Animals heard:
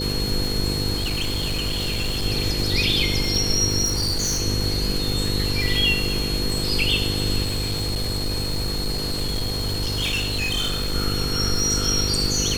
American Crow, Black-throated Green Warbler, Eastern Wood pewee, Ovenbird, Red-eyed Vireo, Wood Thrush